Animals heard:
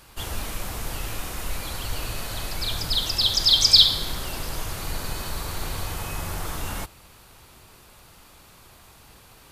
American Robin, Black-throated Blue Warbler, Ovenbird, Pine Warbler, Red-breasted Nuthatch, Red-eyed Vireo